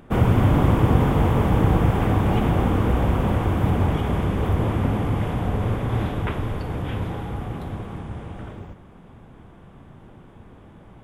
Quiet rumble of thunder in Blackheath London, recorded in stereo with an ancient Edirol R1 recorder using the built in mic.
blackheath, weather, atmosphere, thunder, rain, london